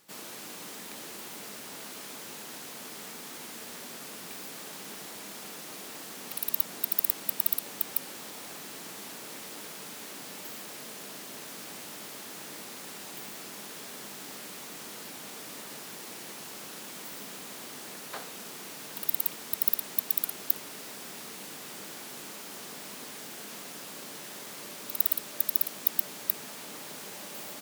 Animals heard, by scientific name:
Barbitistes obtusus